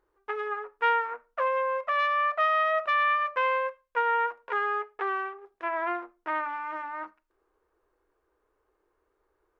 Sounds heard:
trumpet, brass instrument, musical instrument, music